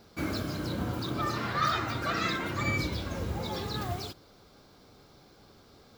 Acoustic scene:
residential area